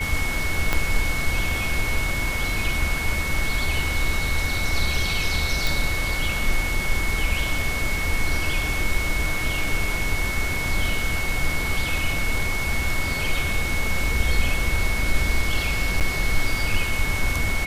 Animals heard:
Ovenbird, Red-eyed Vireo